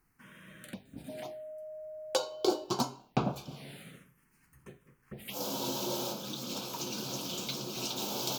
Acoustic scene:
kitchen